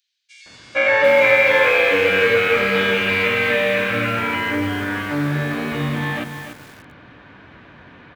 Resonated Moan
Female moan, tuned down, timestretched and heavily treated with the resonator of Ableton Live. No instrument played. The melodic structure is a result of resonated crackling and hissing.
female, melodical, moan, resonator, timestretched